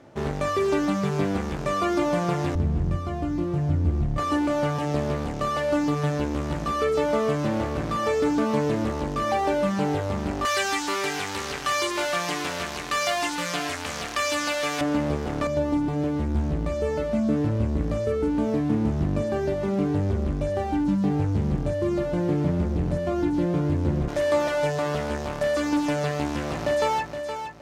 Old Computer Music #55
synth with arpeggio notes. electronic music loop.
A32
arpeggio, electric, electronic, loop, music, retro, sound, synth, vintage